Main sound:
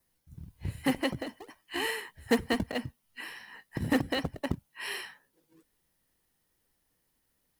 laughter